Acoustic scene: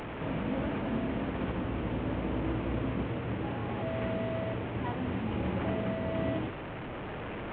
bus